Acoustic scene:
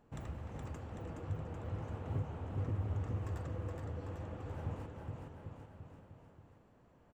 bus